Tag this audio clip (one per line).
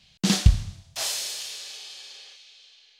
comedic
punchline
drums
sting
slapstick